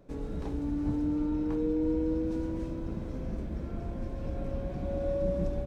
S-Bahn - Ring - Prenzlauer Allee
Ambience recorded in the S-Bahn "Ring" around the station Prenzlauer Allee, Berlin
Ring, field-recording, german, s-bahn, Berlin, suburban-train, Prenzlauer-Allee, ambience